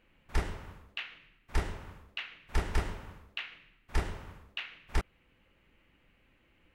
a groove in 12/8 built from a slamming refrigerator sound and a cue ball hit on the pool table. at 150bpm
12, 150bpm, 8, ball, cue, fridge, refridgerator